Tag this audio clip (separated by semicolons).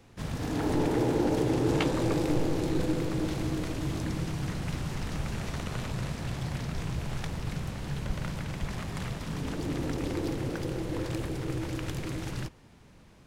background; Halloween; scary